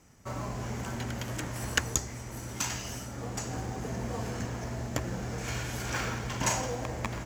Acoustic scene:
restaurant